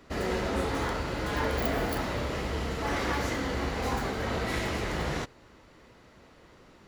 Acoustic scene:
restaurant